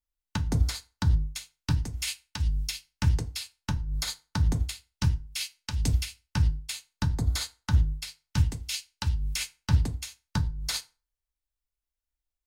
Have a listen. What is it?
Bobby 2 drums track
Drums track of Bobby 2 instrumental